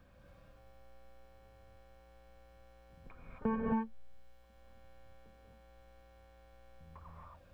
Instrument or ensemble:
electric guitar